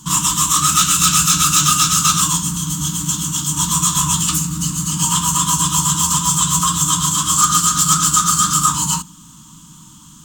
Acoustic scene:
restroom